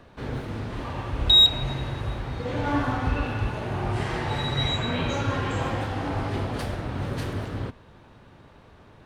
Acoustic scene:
subway station